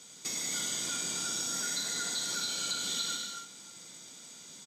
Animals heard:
Black-billed Thrush, Ferruginous Pygmy-Owl, Hauxwell's Thrush